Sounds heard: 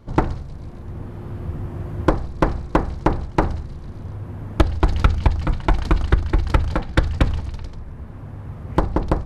knock, door, domestic sounds and home sounds